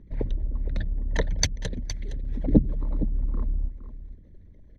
car seatbelt 2
Honda CRV, interior, seat belt being fastened. Recorded with a Zoom H2n.